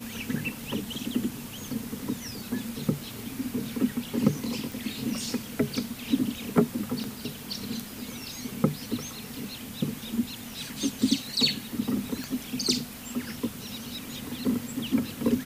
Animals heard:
Rüppell's Starling